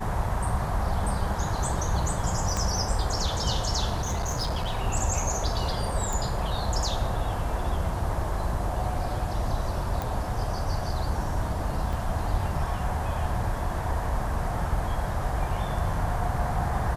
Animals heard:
Ovenbird, Yellow Warbler